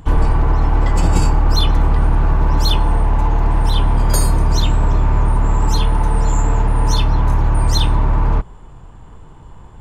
CFX-20130331-UK-DorsetHarbour01
Small Harbour Ambience
Ambience, Harbour, Small